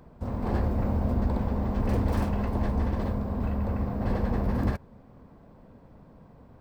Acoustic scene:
bus